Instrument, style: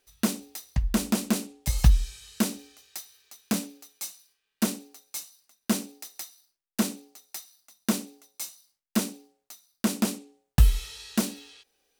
drum kit, rock